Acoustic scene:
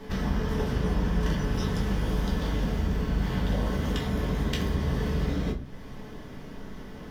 residential area